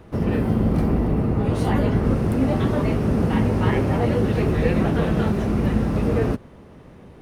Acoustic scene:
subway